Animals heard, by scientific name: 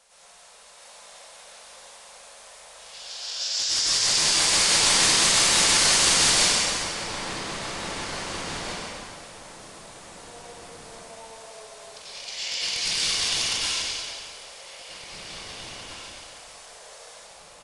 Chorthippus biguttulus